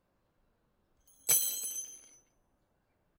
Metal nails falling: The sound of several long metal nails being dropped and impacting a hard ground, impact sounds. This sound was recorded with a ZOOM H6 recorder and a RODE NTG-2 Shotgun mic. No post-processing was added to the sound. This sound was recorded by someone dropping several long metal nails onto a hard ground on a quiet, sunny day, while being recorded by a shotgun mic.